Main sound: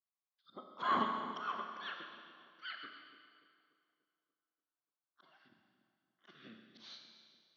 cough